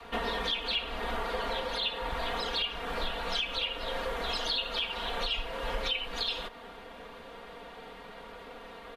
Cyprus dawn chorus
A recording i made last April outside my house in Cyprus.You can hear house sparrows, a collared dove, a rooster in the distance and a bird which i don't know what it is.
Update.
After many years I found out that the unknown bird in the recording was a quail.
Some people in Cyprus grow up quails either for the eggs they produce and they pickle them, or some others like the meat of the quail when they grow up.
I used my minidisc recorder with a stereo microphone but the sound is mono because my laptop hasn't got a stereo line in.
ambient-sound, birds, cyprus, dawn-chorus